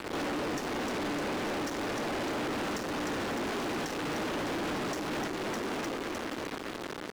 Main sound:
valve